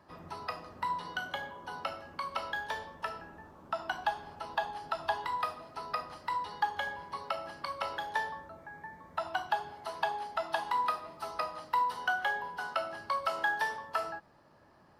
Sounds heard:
phone ringing